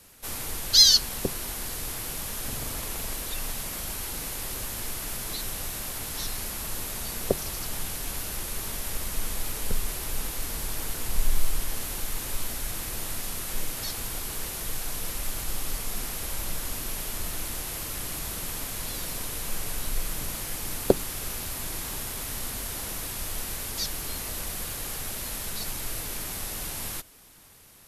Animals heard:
Hawaii Amakihi, Warbling White-eye